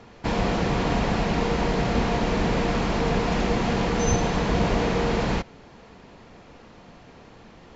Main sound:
fan